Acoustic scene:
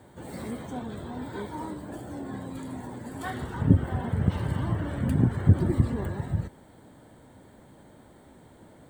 residential area